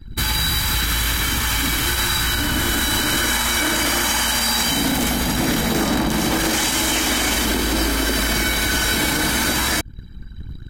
A few diesel engines pass from right to left. There is a lot of dynamic range so turn it up for best results. There is a really nice shot of steam or something right in front of the mics.
Recorded with a pair of AT4021 mics into a modified Marantz PMD661 and edited with Reason.